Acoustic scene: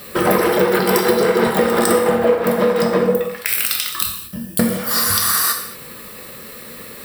restroom